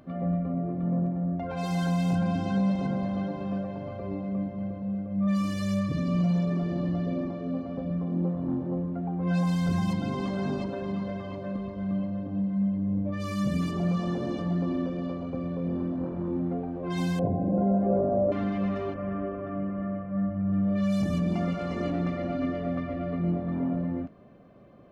Uplifting ambient session, made in Ableton with several Sylenth VST's.